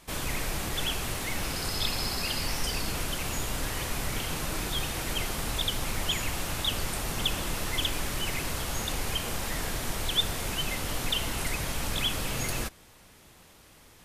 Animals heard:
Black-headed Grosbeak, Orange-crowned Warbler, Pacific-slope Flycatcher